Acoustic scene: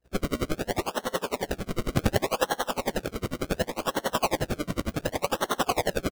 cafe